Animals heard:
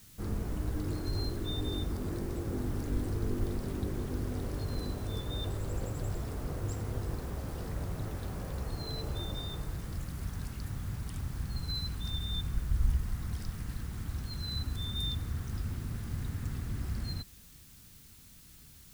Black-capped Chickadee